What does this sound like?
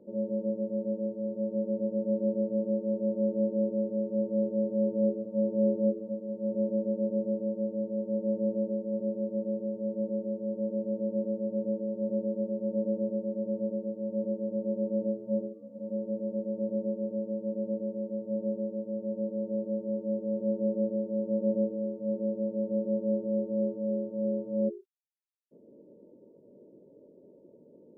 Digital Manipulated Violin (C4/~260Hz)
This is a recording of a violin playing C4, with digital FX added onto it.
digital, electronic, violin